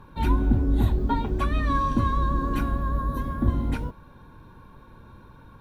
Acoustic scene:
car